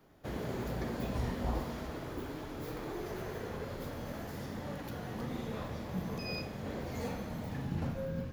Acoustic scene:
elevator